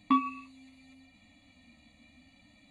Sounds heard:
keyboard (musical), musical instrument, music